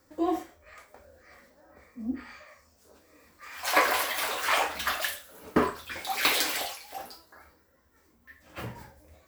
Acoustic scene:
restroom